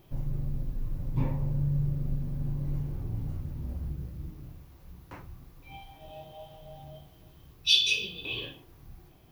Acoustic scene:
elevator